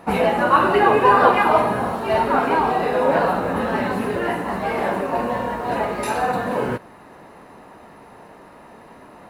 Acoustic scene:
cafe